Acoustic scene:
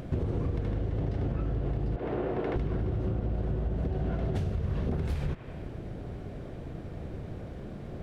bus